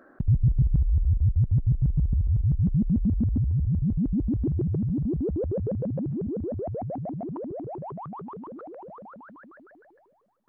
ARP Odyssey percolating sound, starts at low frequency and climbs into the upper registers.